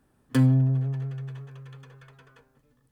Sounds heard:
acoustic guitar, guitar, plucked string instrument, musical instrument, music